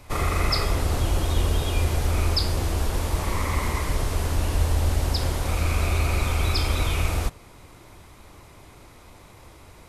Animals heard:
Eastern Phoebe